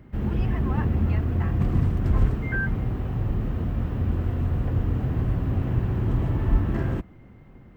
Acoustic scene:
car